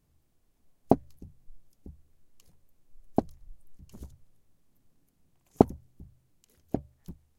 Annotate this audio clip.
Rock-rocking 090714
Recording of a stone rocking on top of another. Tascam DR-100.
field-recording, percussive, rock, rocking, stones